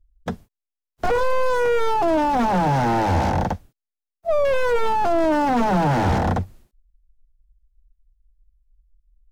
French Plastic Window Creaks (x5 Long // x5 Short).
Gear: AKG C411